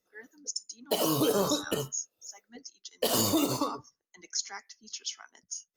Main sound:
cough